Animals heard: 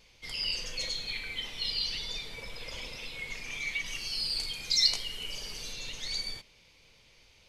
Apapane, Hawaii Creeper, Iiwi, Warbling White-eye